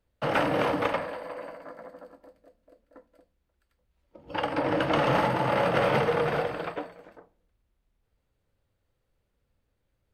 Wood On Rollers
A stereo recording of a length of wooden beam being pushed along a series of parallel steel tubular rollers, mounted with needle bearings in a framework (roll-off table). Rode NT-4 > Fel battery pre-amp > Zoom H2 line-in
machinery, wheels